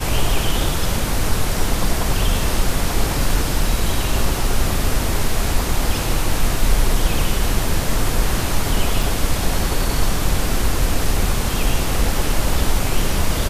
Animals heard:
Black-throated Green Warbler, Red-eyed Vireo